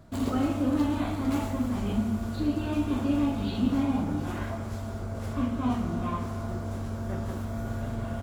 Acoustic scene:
subway station